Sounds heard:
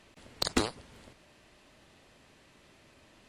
fart